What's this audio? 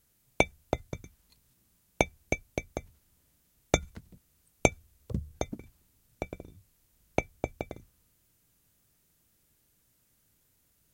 bouncy ball on tile
dropping a bouncy ball on a tile
clink, dink, bouncy-ball, tink, tile, ball, ching, bounce